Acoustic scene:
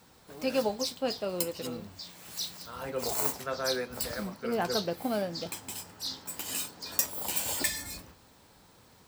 restaurant